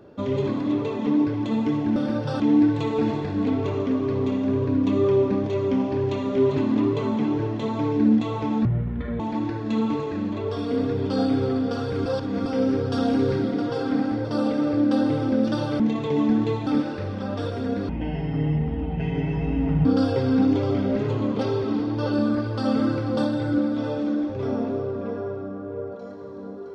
Post-punk guitar sound. Made with GuitarRig.